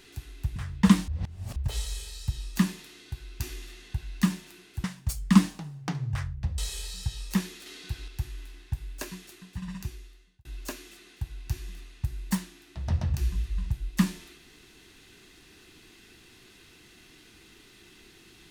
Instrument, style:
drum kit, blues